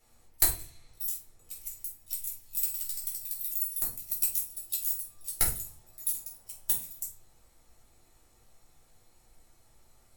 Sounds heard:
keys jangling, domestic sounds and home sounds